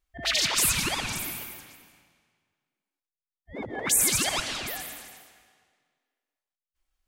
Magical fizzlerz 1
A sound when something is being processed magically.
bubbles, component, fizzles, magic, recipe